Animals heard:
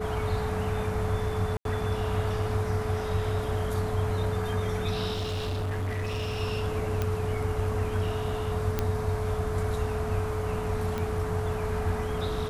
Red-winged Blackbird, Song Sparrow